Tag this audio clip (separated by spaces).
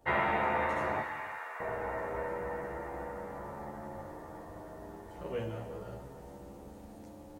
industrial effect horror fx acoustic piano sound sound-effect soundboard